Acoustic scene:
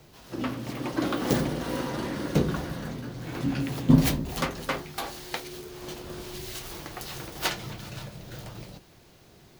elevator